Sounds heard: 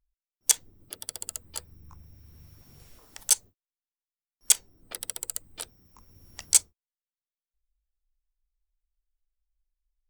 camera, mechanisms